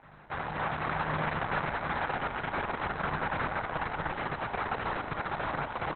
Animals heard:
unidentified bird